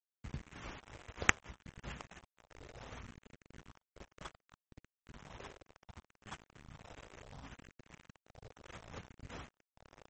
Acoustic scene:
park